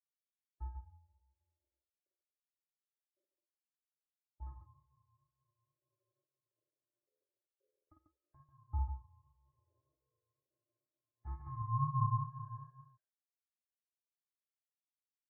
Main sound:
guitar